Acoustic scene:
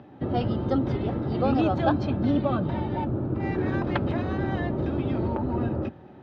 car